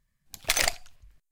Pistol Draw Unholster
Heres a cool pistol draw sound I recorded.
holster, Sound-Design, Weapon, Pistol, unholster